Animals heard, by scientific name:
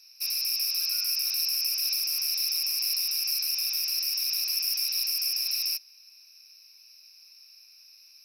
Myopsalta mackinlayi